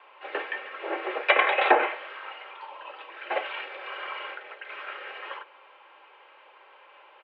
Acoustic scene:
kitchen